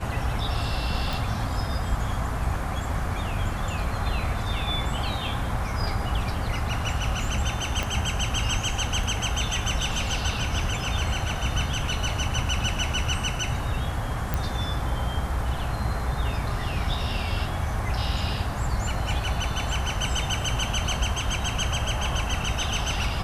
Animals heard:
Black-capped Chickadee, Northern Flicker, Red-winged Blackbird, Tufted Titmouse